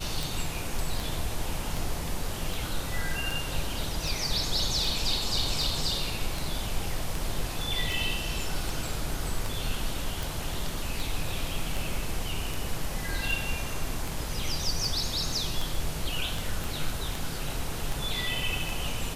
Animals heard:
American Robin, Blackburnian Warbler, Blue-headed Vireo, Chestnut-sided Warbler, Ovenbird, Red-eyed Vireo, Wood Thrush